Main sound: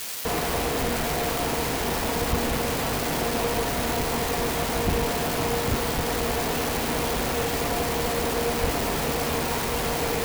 fan